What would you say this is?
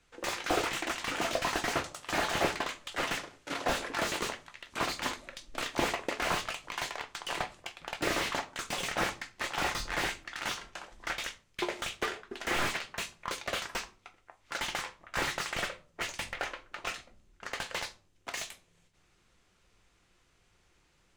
Aluminium Cans Crushed
A stereo recording of aluminium beer cans being crushed by two pairs of feet prior to recycling. Rode NT4 > FEL battery pre-amp > Zoom H2 line in.